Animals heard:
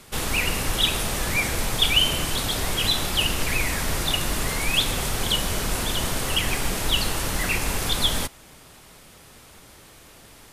Black-headed Grosbeak